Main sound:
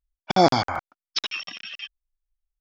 sigh